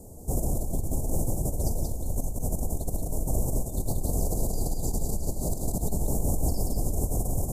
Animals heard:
Eastern Wood pewee, Ovenbird, Red-eyed Vireo